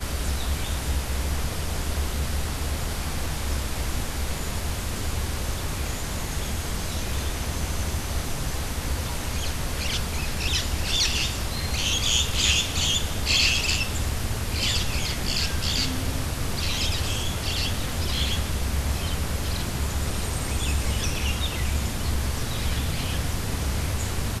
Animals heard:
Crimson-fronted Parakeet